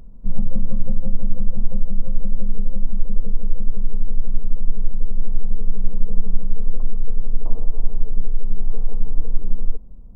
Drone sounds that are Intense and scary. Super Deep Bass.
nightmare, spectre, spooky, moan, Halloween, growl, Drone, evil, greoan, horror, devil, fearful, ambiance, demon, zoltok, professional, pure, sinister, hd, phantom, intence, quality, high, ambience, fear, besthorror, ghost, scary